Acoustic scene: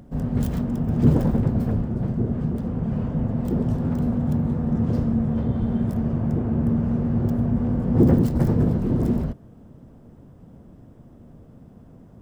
bus